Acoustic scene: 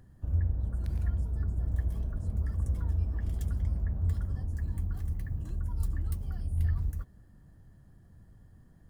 car